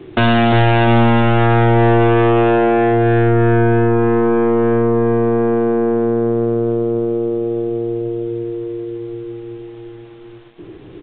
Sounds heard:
keyboard (musical), musical instrument, music